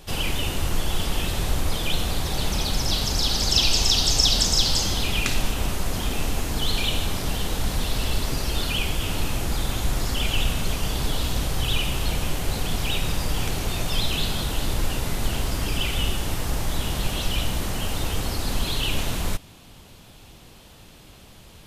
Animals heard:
Black-throated Blue Warbler, Ovenbird, Red-eyed Vireo